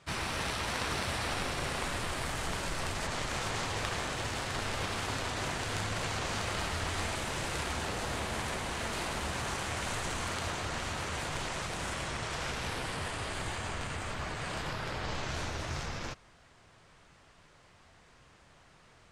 Road Flare Close Up Cars
fire, flare, burning